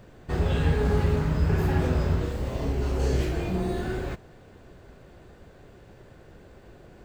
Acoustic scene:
restaurant